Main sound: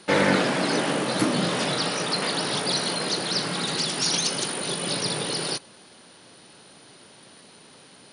ship or boat